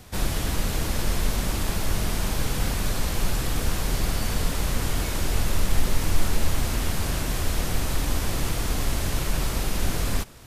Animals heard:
Black-throated Green Warbler